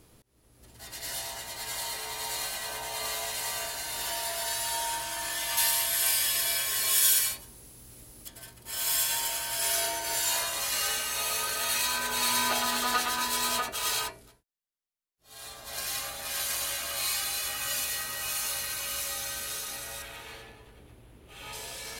bowed saw
Using a violin bow on the back of a saw.